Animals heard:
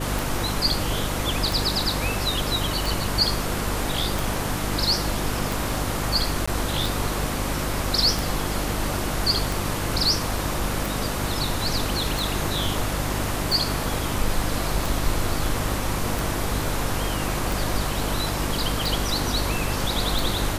Dusky Flycatcher, Fox Sparrow